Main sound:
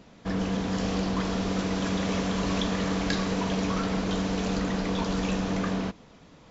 pump